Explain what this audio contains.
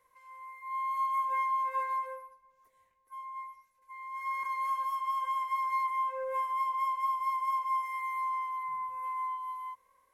Flute Play C - 08
Recording of a Flute improvising with the note C
Acoustic, Instruments, Flute